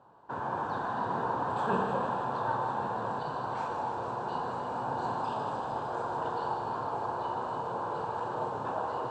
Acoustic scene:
residential area